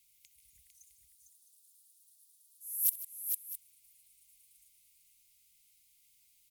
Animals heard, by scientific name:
Poecilimon affinis